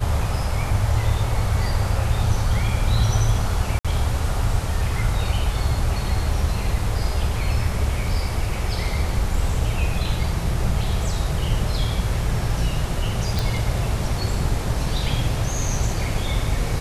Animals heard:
Gray Catbird, White-breasted Nuthatch